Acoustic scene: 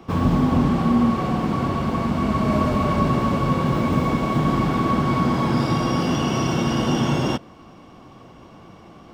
subway station